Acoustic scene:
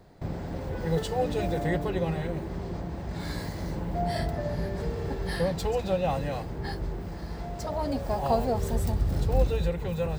car